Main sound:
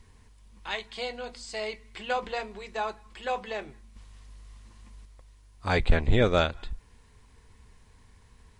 speech